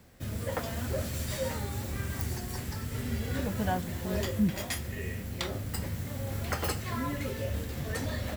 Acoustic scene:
restaurant